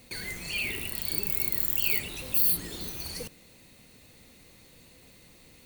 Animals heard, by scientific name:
Isophya speciosa